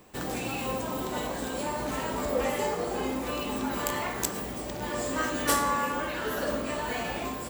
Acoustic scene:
cafe